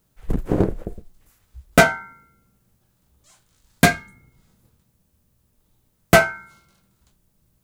Raw audio I used for a Ren-Faire anvil sound. (In the final version, I dropped the pitch.)